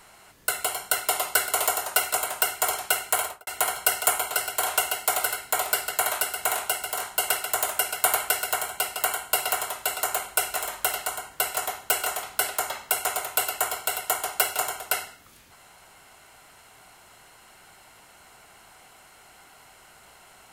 CLICK RHYTHM 01
A set of rhythms created using kitchen implements. They are all unprocessed, and some are more regular than other. I made these as the raw material for a video soundtrack and thought other people might find them useful too.
beats, clicks, improvised, rhythmic